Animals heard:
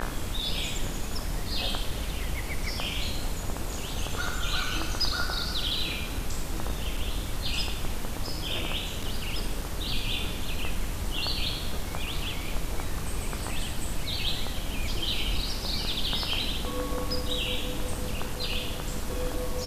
American Crow, Black-and-white Warbler, Hairy Woodpecker, Mourning Warbler, Red-eyed Vireo, Rose-breasted Grosbeak, Tufted Titmouse